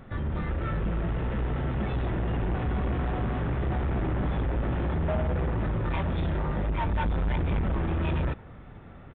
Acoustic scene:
car